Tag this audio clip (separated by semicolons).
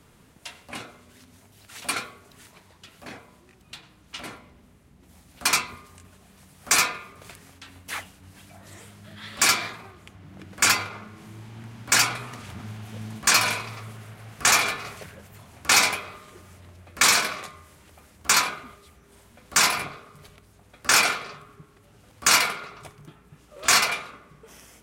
field-recording; Paris; snaps; sonic; TCR